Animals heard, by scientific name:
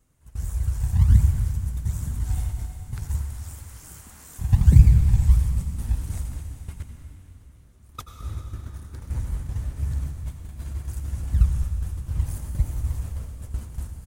Chorthippus brunneus